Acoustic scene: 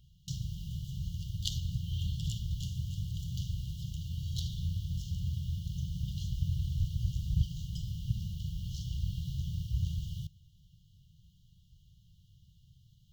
residential area